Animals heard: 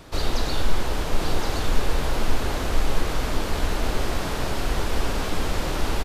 Ovenbird